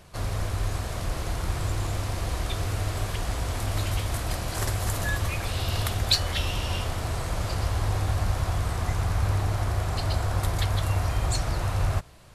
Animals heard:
Red-winged Blackbird, Wood Thrush